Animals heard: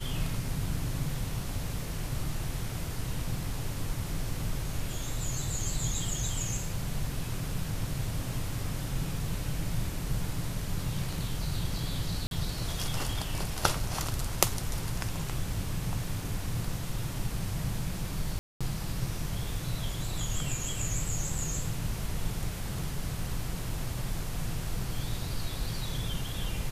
Black-and-white Warbler, Black-throated Blue Warbler, Ovenbird, Veery